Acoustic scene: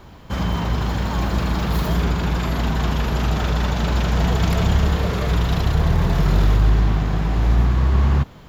street